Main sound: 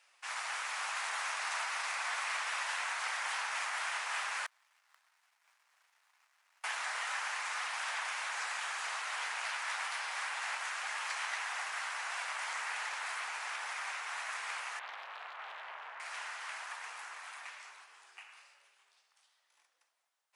clapping